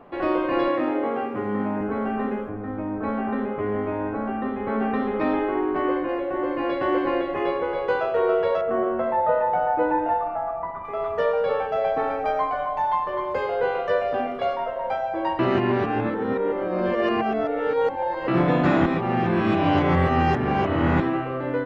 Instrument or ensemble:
solo piano